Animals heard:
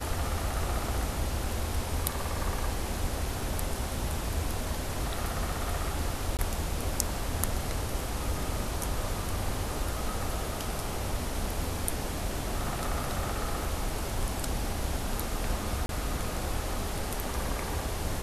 Canada Goose, Downy Woodpecker